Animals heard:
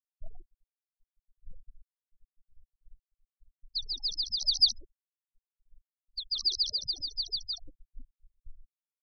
Dark-eyed Junco, unidentified bird